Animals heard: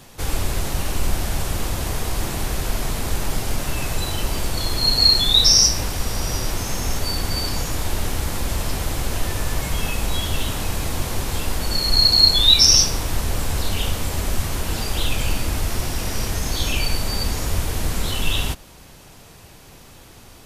Black-throated Green Warbler, Hermit Thrush, Red-eyed Vireo